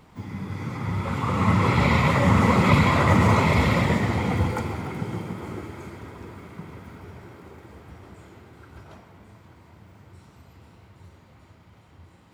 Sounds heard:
vehicle